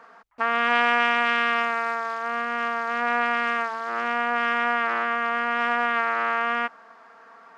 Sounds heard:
trumpet, brass instrument, musical instrument, music